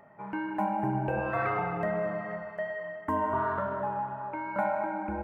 I'm floating away .
Short and sweet loopable synth riff. Just one of my randoms, enjoy.
I'm putting this in a pack called Random Music Shorts, (short 16 or 32 bar riffs and music loops) which I will be adding to every week.
music, short, relaxing, tear, synth, riff, drop, clouds, game, water, loop, soothing, ambient, sweet